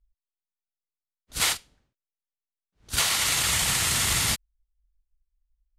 Household - Aerosol -Can - Spray
Close up recording of multiple deodorant sprays
Aerosol, air, burst, can, deodorant, spray, spraycan